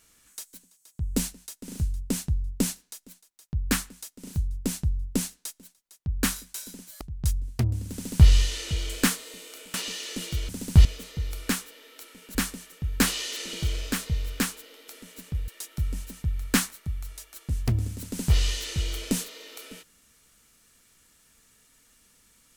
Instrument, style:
drum kit, funk